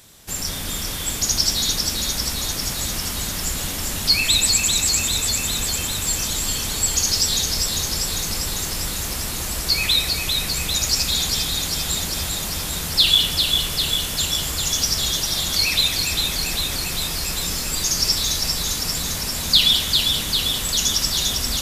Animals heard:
Black-capped Chickadee, Black-throated Green Warbler, Blue-headed Vireo